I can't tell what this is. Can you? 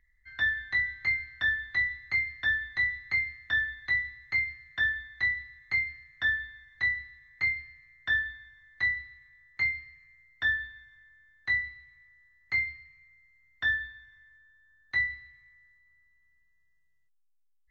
A Music Box song created for the Music Stock of CANES Produções.
It's easy-to-edit, beautiful and simple melody.